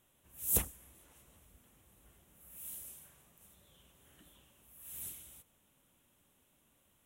sonido de cortina
sonido de toque de mano en una cortina.
se va tocando lentamente la cortina mientras el microfono esta super cerca para captar hasta el mas minino segundo
cortina, de, sonido